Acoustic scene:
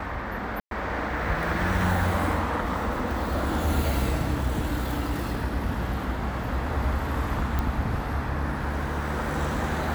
street